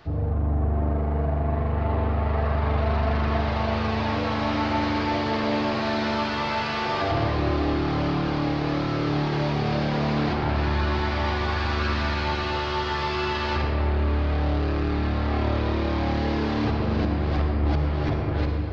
reverse nothing
Another reversed noise from the nothing that is space.
phasing, flanged, shift, phase, ambient, pulsating, grainy, space, noise, nothing, reverse, harsh, stretched